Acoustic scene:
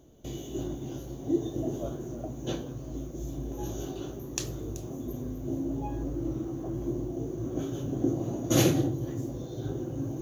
subway